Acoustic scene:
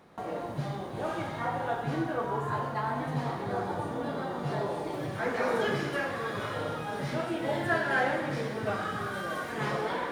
crowded indoor